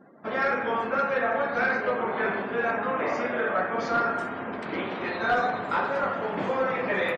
Ambiente - bar vacio, futbol en la tele 2
Environment interior bar with football on tv
MONO reccorded with Sennheiser 416
bar, football, tv